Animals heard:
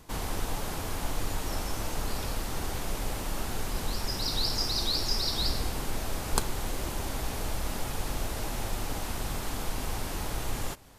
Brown Creeper, Common Yellowthroat